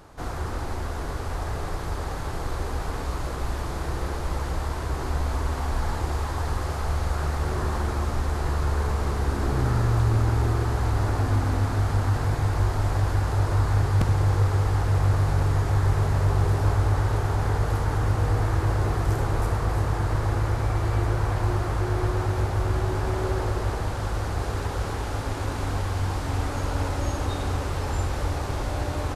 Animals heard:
Song Sparrow